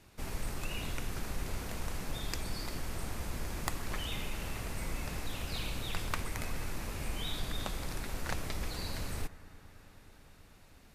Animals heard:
American Robin, Blue-headed Vireo